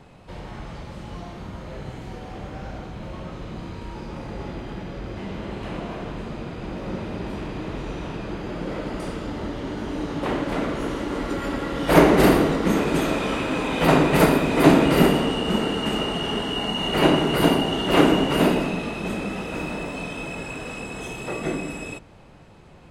005-NYC subway platform, subway arriving
New-York, Train, Subway, Foley, Field-Recording, Metro, Arrive